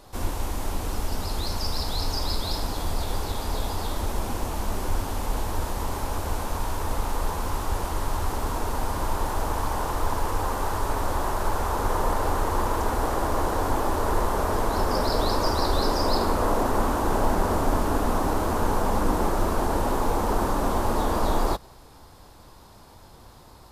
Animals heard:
Common Yellowthroat, Ovenbird